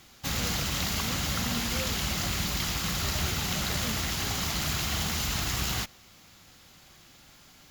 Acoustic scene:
park